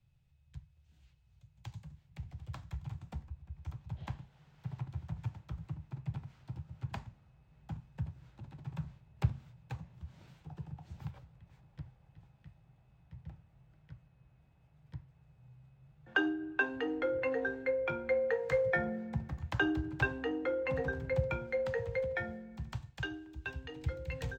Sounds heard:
keyboard typing, phone ringing